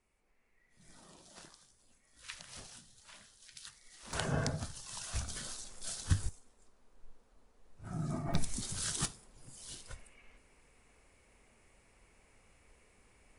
move and growl grizzly bear
sounds of a grizzly bear moving in the yellowstone national park.
animal, bear, best, grizzly